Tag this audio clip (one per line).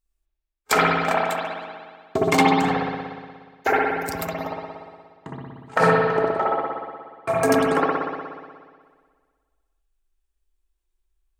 lumber
clatter
wood
vibrate
rattle
plank
clank
bounce
drop
fall